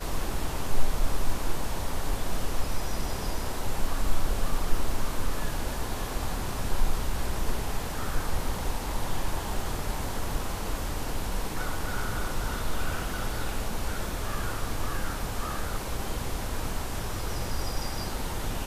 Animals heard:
American Crow, Purple Finch, Yellow-rumped Warbler